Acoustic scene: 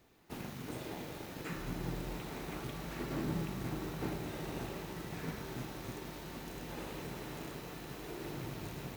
elevator